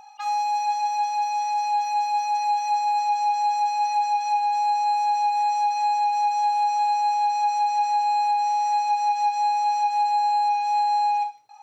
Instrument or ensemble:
baroque alto recorder